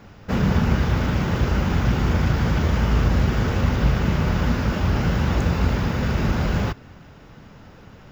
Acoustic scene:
street